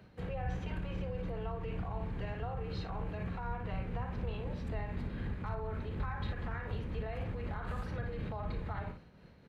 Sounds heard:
boat and water vehicle, vehicle